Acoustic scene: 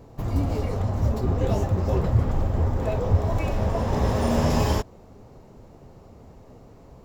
bus